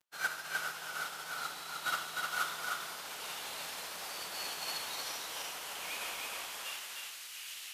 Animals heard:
American Crow, American Robin, Black-throated Green Warbler, Red-eyed Vireo, Winter Wren